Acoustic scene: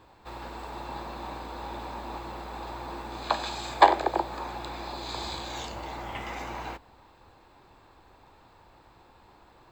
elevator